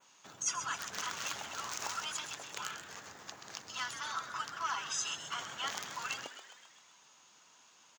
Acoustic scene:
car